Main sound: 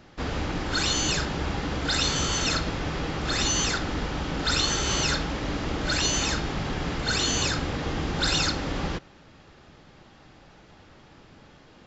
slide rail